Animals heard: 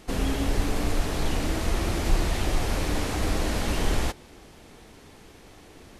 Red-eyed Vireo